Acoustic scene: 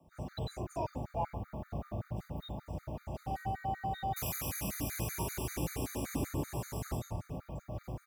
bus